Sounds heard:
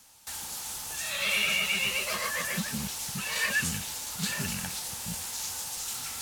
bathtub (filling or washing), water, domestic sounds and home sounds